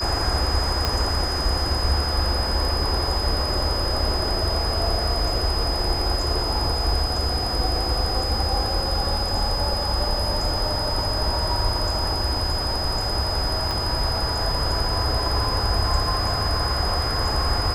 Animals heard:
Northern Cardinal